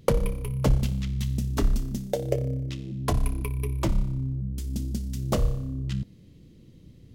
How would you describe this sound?
Portobello Loop 1 - 80bpm
80bpm, London